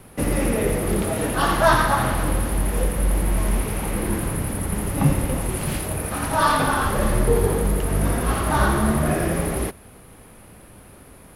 street crickets 120711
12.07.2011: about 22.20. Maleckiego street in Poznan/Poland. ambience of the quite narrow street of 4-5 floor old tenements. sound of crickets, passing by boys who laugh, drone of cars on cobbled road.